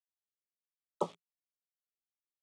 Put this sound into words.
12. Golpe Palo (4)
Golpe, Madrazo, Palo